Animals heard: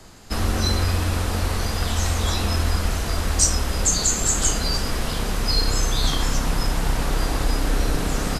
Orange-billed Nightingale-Thrush